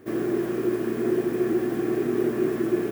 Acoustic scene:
subway